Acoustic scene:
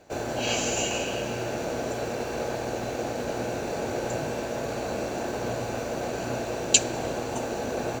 car